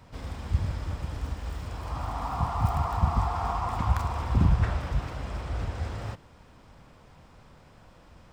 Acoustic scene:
residential area